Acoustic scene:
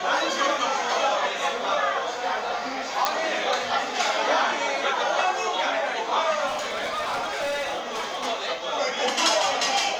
restaurant